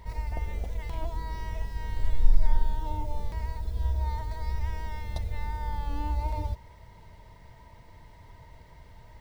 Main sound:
mosquito